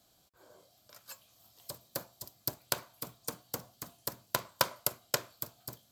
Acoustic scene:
kitchen